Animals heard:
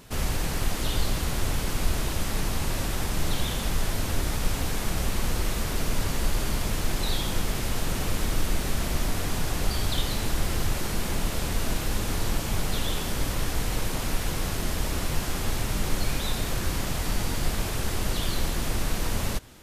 Blue-headed Vireo